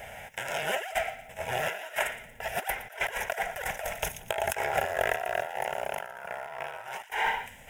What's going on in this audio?
Forbes Project 1 1#15
took a pen and swiped it against the foil blade.